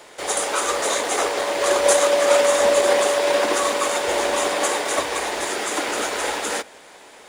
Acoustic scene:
restroom